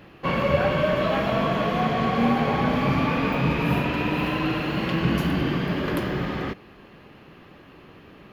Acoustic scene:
subway station